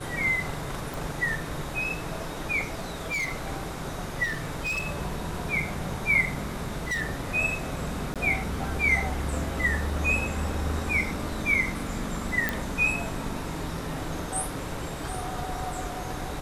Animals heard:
Steely-vented Hummingbird, Yellow-backed Oriole